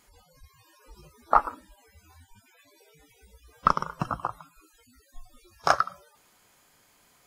item fall drop
tossing and dropping a toilet paper dowel
drop, fall